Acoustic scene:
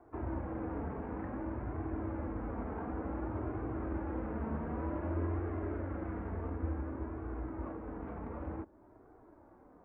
residential area